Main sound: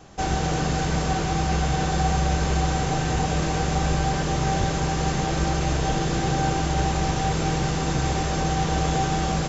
fan